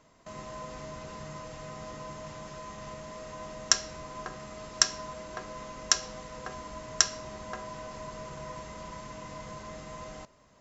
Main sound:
valve